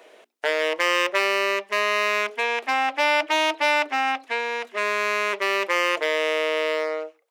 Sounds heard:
wind instrument and woodwind instrument, musical instrument, music